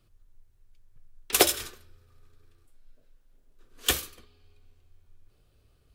Couple of takes of the toaster.
Recorded on Zoom H6 with Rode NTG2.